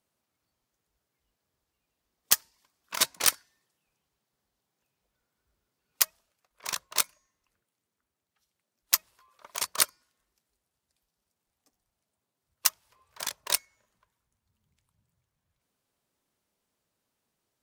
Winchester 1873, cock and dry fire
Cocking and dry-firing a 1873 Winchester rifle